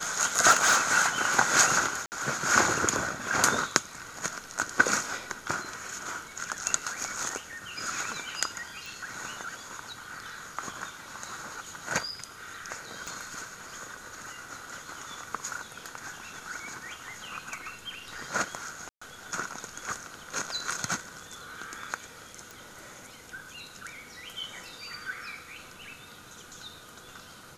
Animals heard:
Apapane, Iiwi, Omao, Red-billed Leiothrix